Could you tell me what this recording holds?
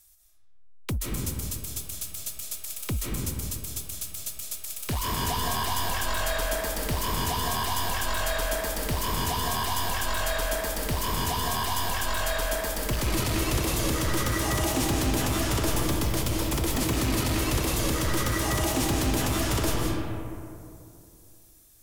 A short EDM Dubstep song that was created using Sony ACID Pro, Because the audio was originally over 1 minute long, I have separated it into two uploads, so if you want the full thing, you're going to have to attach Part Two onto the end of Part One yourself.
But it still sounds good on it's own
Epic tunes
Music, EDM, Fast-pace, Dubstep, Techno